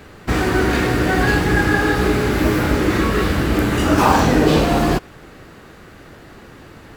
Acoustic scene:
restaurant